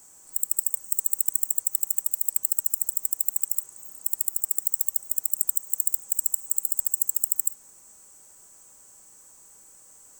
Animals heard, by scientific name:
Decticus albifrons